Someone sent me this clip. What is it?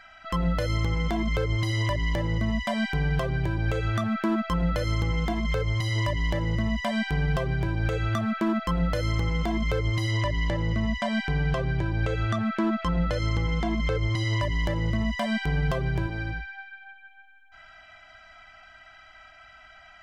Tisserand-80thAsianDramatic
loop, movie, instrumental, ambience, jingle